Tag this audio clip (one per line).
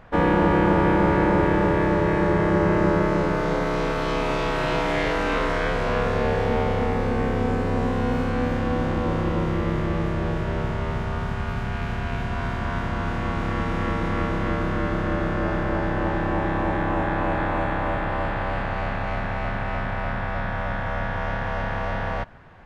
sound-design
space
horror
distorted
stretch
pulsating
fx
drone
ambient
digital
future
sound-effect
effect
deep
pulsing